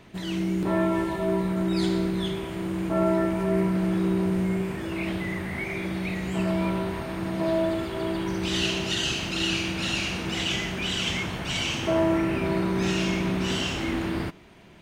1150city park sunday
Big park with old trees, the „Stadtgarten“ in the city of Cologne on a nice sunday may morning before noon. People walking and talking, many different bird calls and songs like blackbird, wren, green woodpecker a.o., loud calls of Ring-necked Parakeet (Psittacula krameri, originated from Asia or Africa, free-living in warmer regions of Germany since the early sixties), church bells, trains passing by. Sony ECM-MS907, Marantz PMD671.
cologne, parakeet, park